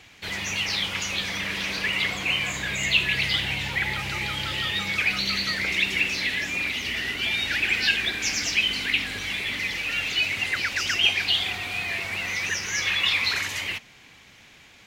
20090501.dawn.chorus.02
birds singing at dawn (6 am) near Carcabuey, S Spain. Blackbird, house sparrow, starling and nightingale among others. Some dog barkings and distant traffic. Sennheiser MKH60 + MKH30 into Shure FP24 preamp, Edirol R09 recorder. Decoded to mid-side stereo with free Voxengo VST plugin
ambiance, field-recording, birds, nature, spring, andalusia